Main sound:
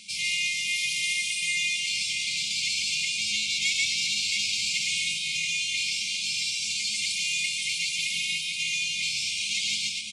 singing